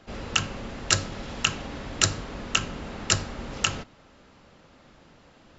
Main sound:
valve